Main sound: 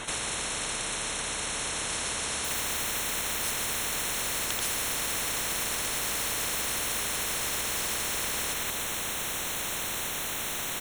bus